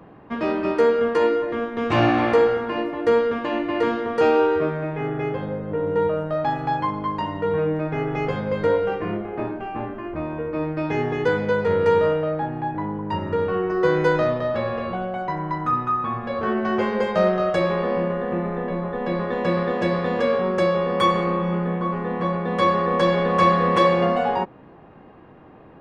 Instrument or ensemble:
solo piano